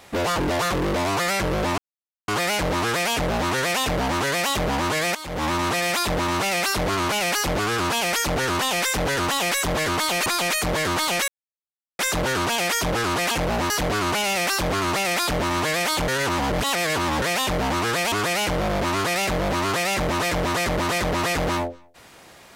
Electronic Noise #57
abstract, digital, electronic, scale, sci-fi, sfx